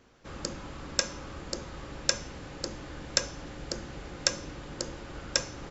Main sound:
valve